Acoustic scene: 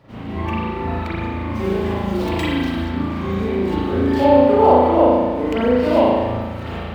restaurant